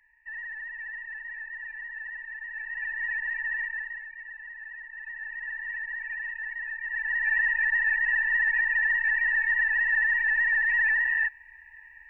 SonicDeathRay 1.8KHz
Warning: this sound is itself a weapon -- listening to it can cause death, or at least severe annoyance.
A seamless loop of a continuous beam sound along the lines of how it was imagined for old sci-fi movies, meaning multiple cross-modulated oscillators. This one has a peak of frequencies in the 1800 Hz range, extending up between 2KHz and 3KHz, so it really gets inside your head and makes it explode. This was created in an Analog Box circuit, which makes it very easy to tweak all the parameters, then turned into a loop with just a bit of editing in Cool Edit Pro.
abox, B-movie, dangerous, death-ray, laser, ray-gun, sci-fi, synthetic, vintage